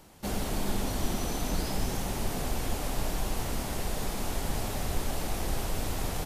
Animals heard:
Black-throated Green Warbler